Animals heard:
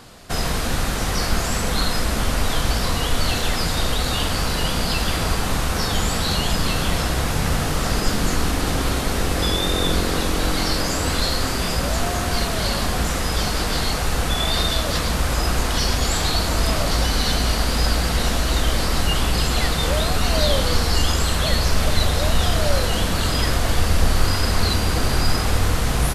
Red-billed Pigeon, Rufous-breasted Wren, Western Wood-Pewee